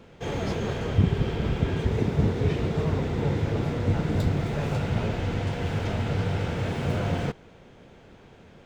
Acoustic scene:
subway